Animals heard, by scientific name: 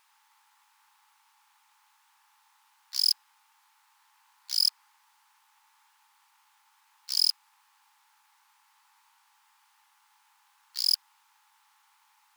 Gryllus assimilis